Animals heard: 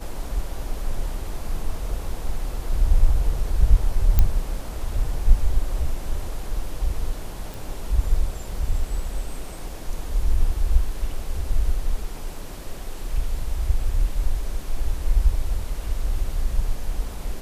Golden-crowned Kinglet